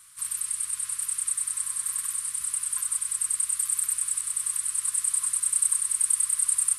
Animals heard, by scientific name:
Tettigonia viridissima